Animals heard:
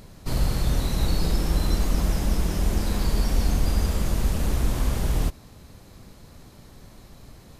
Winter Wren